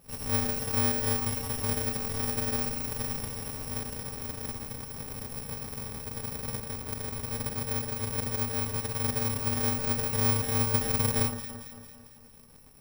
atmosphere sci-fi horror sndtrk 02
Same as the above file except reversed or turned backward.
audacity, filters, horror, processed, sci-fi, scream